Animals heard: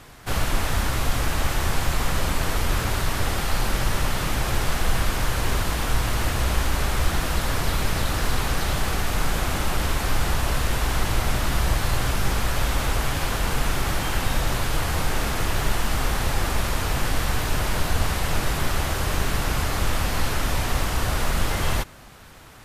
Ovenbird